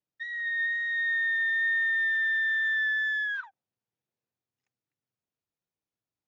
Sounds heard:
screaming, human voice